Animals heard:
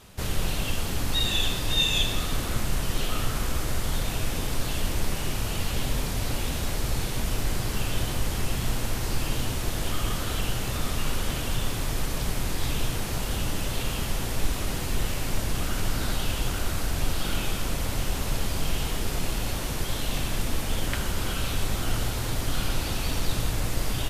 American Crow, Blue Jay, Chestnut-sided Warbler, Red-eyed Vireo